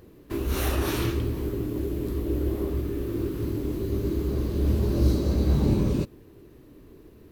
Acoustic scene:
elevator